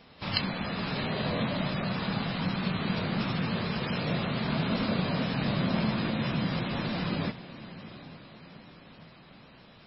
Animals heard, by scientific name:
Pholidoptera griseoaptera